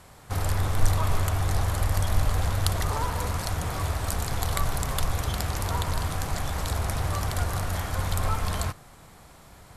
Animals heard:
Canada Goose